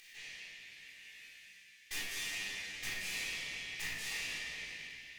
ALEXA PROGRESSIVE BASS
synthesizer with filter and reverb, progressive line.
Electric-Dance-Music, loop, Deadmau5, Synth, Bass, techno, Progressive